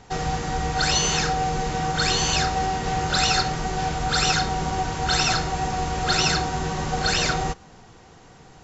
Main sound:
slide rail